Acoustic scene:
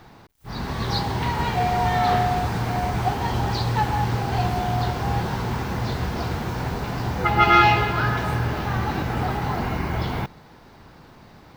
residential area